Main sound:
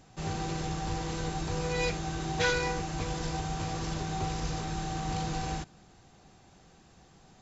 slide rail